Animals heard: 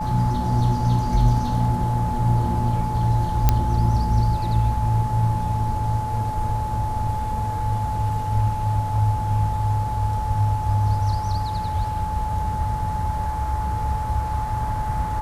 Ovenbird, Yellow Warbler